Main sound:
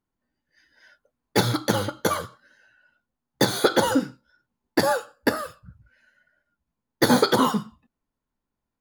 cough